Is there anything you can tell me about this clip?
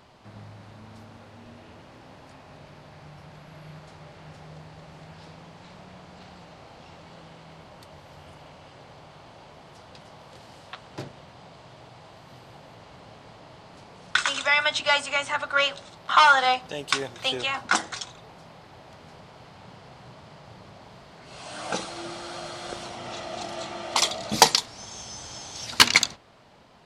Some files were normalized and some have bass frequencies rolled off due to abnormal wind noise.
field-recording, pneumatic, stereo, tube